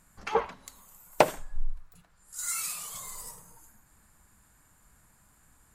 audi a4 b8 20tdi foley back open mechanism and engine mono
This ambient sound effect was recorded with high quality sound equipment and comes from a sound library called Audi A4 B8 2.0 TDI which is pack of 171 high quality audio files with a total length of 158 minutes. In this library you'll find various engine sounds recorded onboard and from exterior perspectives, along with foley and other sound effects.
a4, audi, automobile, back, car, close, closing, diesel, door, effect, engine, foley, gear, hydraulic, mechanism, motor, open, opening, sound, vehicle